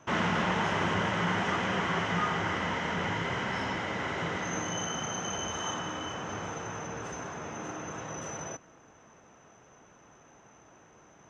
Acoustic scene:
subway station